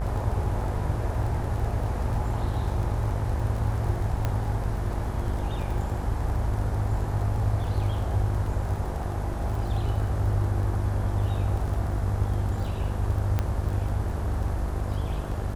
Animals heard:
Red-eyed Vireo